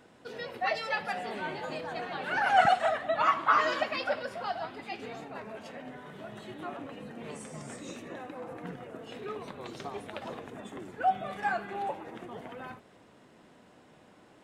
180509-in front of wambierzyce sanctuary 001
09.05.2018: around 14.00 p.m. In front of the Basilica of the Visitation (Polish:Sanktuarium Wambierzyckiej Królowej Rodzin) - a Baroque basilica minor located in Wambierzyce. Ambience. No processing. Recorder zoom h4n with internal mics.